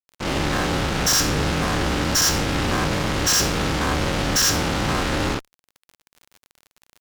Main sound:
valve